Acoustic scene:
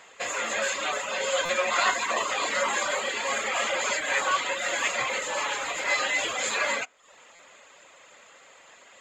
crowded indoor